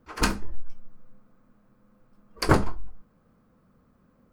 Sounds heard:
slam, door, domestic sounds and home sounds